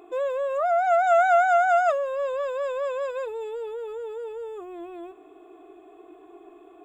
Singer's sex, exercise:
female, arpeggios